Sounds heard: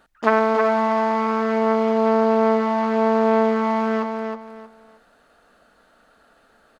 trumpet, brass instrument, musical instrument, music